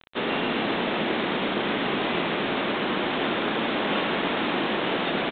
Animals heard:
Black-throated Green Warbler